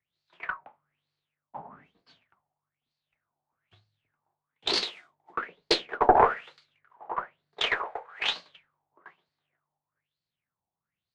CRUSHING PLASTIC BOTTLES
Plastic bottles being crushed underfoot and placed in recyling bin
crackle, crunch, rustle